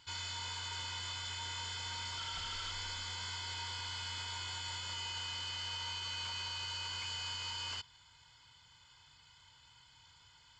Maxtor DiamondMax D540X - 5400rpm - BB
A Maxtor hard drive manufactured in 2001 close up; spin up and spin down.
(4d040h2)
machine, disk, drive, hard, rattle, maxtor, motor, hdd